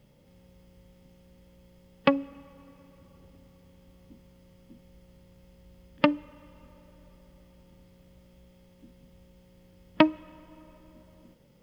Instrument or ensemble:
electric guitar